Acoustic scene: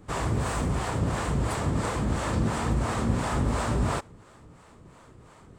street